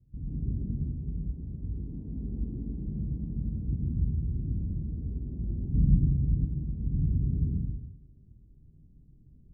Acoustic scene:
street